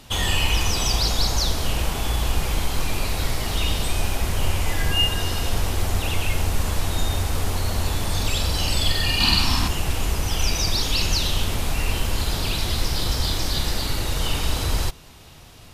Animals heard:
Black-capped Chickadee, Blackburnian Warbler, Chestnut-sided Warbler, Eastern Wood pewee, Ovenbird, Pine Warbler, Rose-breasted Grosbeak, Scarlet Tanager, Wood Thrush